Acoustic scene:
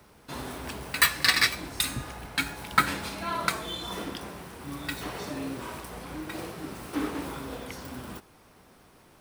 restaurant